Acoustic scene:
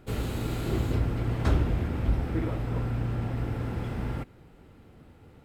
subway